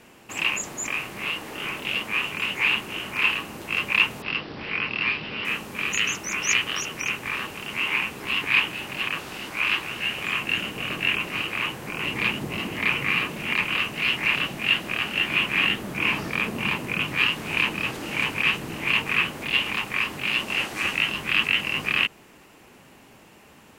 marsh frogs calling near Centro de Visitantes Jose Antonio Valverde (Donana National Park, S Spain)
ambiance, autumn, birds, donana, field-recording, frogs, marshes, nature, pond